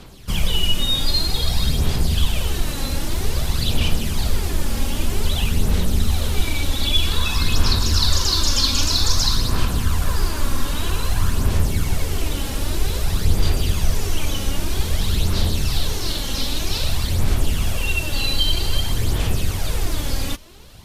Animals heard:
Eastern Wood pewee, Hermit Thrush, Ovenbird, Red-eyed Vireo, Yellow-bellied Sapsucker